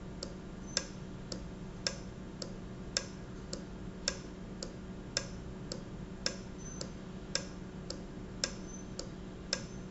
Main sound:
valve